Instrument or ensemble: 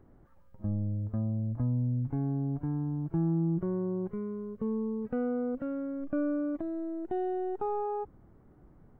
electric guitar